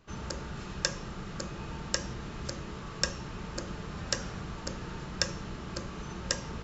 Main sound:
valve